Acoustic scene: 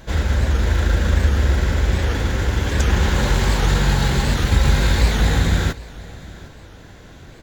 street